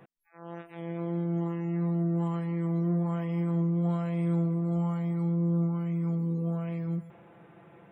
Sacrificial Summons
I basically reverbed a recording of me trying to replicate the "wah-wah" option in Audacity with my voice, which came out to this which you could probably use in some sort of sci-fi or fictional history TV show.
summons, loop, spooky, sacrificial, temple, weird, eerie